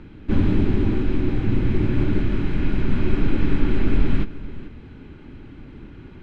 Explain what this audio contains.
Train Ride
Rode for 1 stop on the S-bahn. Recorded Sept 3 2018 in Berlin, DE with Zoom H4N.